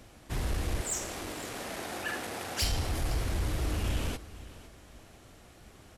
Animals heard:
American Robin, Red-eyed Vireo